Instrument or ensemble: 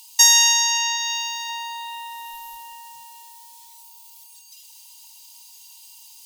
psaltery